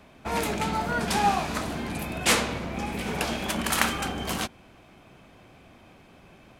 Protests in Chile 2019 Group of protesters throwing stones at the police